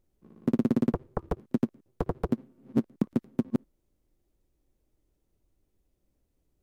My loop made few days ago processed by SFX Machine, dblue Glitch and filters